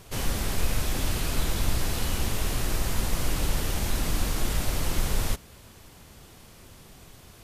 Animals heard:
Black-throated Green Warbler